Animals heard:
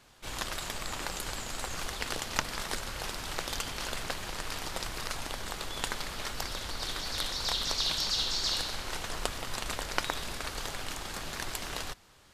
Black-and-white Warbler, Blue-headed Vireo, Ovenbird